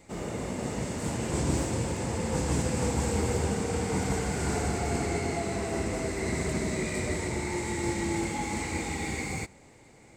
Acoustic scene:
subway station